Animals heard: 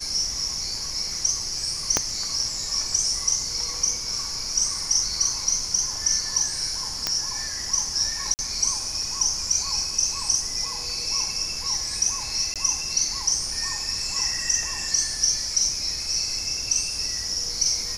Black-faced Antthrush, Black-tailed Trogon, Gray-fronted Dove, Hauxwell's Thrush, Long-billed Woodcreeper, Paradise Tanager